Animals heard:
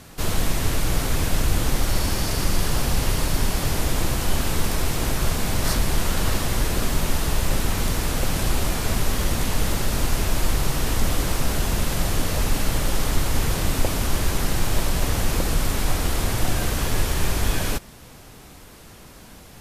Red Squirrel